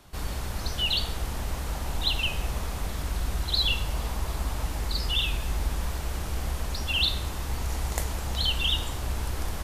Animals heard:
Red-eyed Vireo